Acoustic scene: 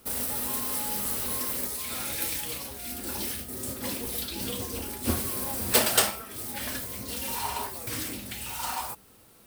kitchen